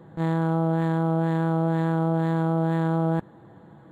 aoaoaoaoaoa 52 E2 Bcl
vocal formants pitched under Simplesong a macintosh software and using the princess voice
synthetic, formants, voice, vocal